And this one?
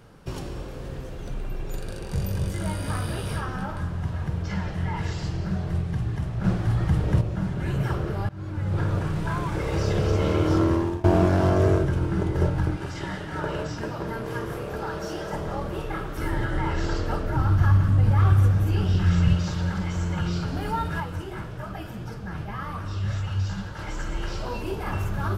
The ambiance recorded in Siam Square, Bangkok, Thailand where teenagers go shopping. You can hear music and commercials from a large LCD TV near the center point of Siam Square.
Recorded with a cheap omni-directional condenser microphone.
shopping, bangkok, teenager, crowd